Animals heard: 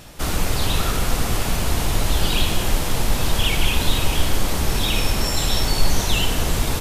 American Crow, Black-throated Green Warbler, Brown Creeper, Red-eyed Vireo